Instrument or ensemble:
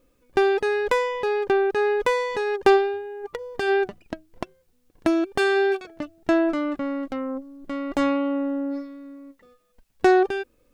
acoustic guitar